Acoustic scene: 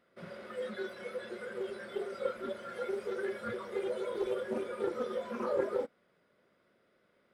kitchen